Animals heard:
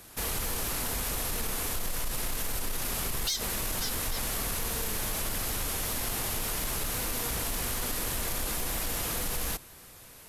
Hawaii Amakihi